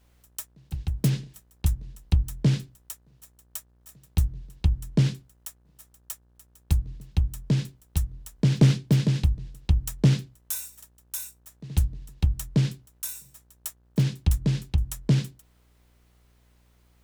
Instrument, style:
drum kit, funk